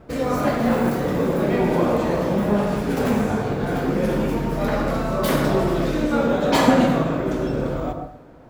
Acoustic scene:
crowded indoor